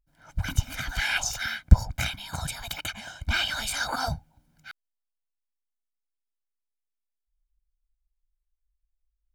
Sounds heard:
whispering, human voice